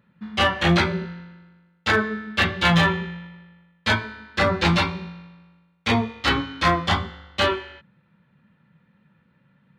Night String
A melodic type sound recorded at 97bpm.
string, synth